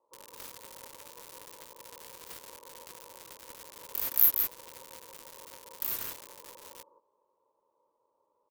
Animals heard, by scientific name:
Isophya clara